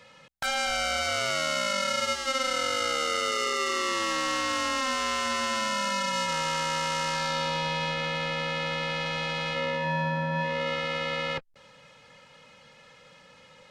sound created for science fiction film. created with a minimoog.